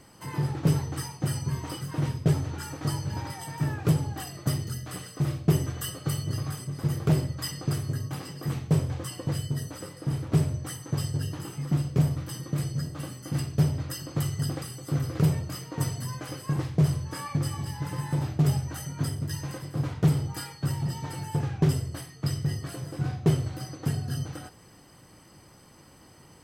Holy In Paylem village (North Goa, India)
Celebrating Holi in the village Palyem (North Goa, India). Men came to pass with the drums through the village . All dance and rejoice the arrival of spring. Recorded on the Zoom H2.